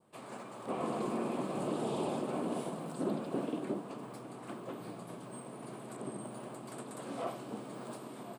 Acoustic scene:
bus